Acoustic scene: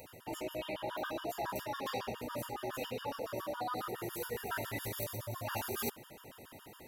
cafe